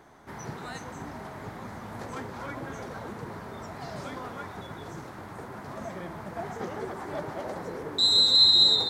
Fussball Soccer Teens Atmo Away
Some Atmos with Kids (14-16) playing a real soccergame / Coach shouting / Parents around / The language is german. Good for Background to have a real game going on.
There are different Moments edited together - so listen to the complete Clip. Hopefully u find the right little moment. Good luck and have fun
atmo, atmosphere, ball, coach, football, fussball, game, german, goal, Jugendliche, kick, kids, match, play, shooting-ball, shouting, soccer, sport